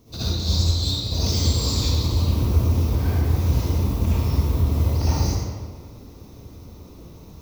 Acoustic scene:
park